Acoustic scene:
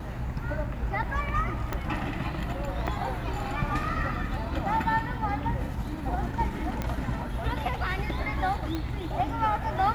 park